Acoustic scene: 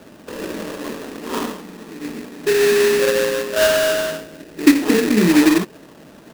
elevator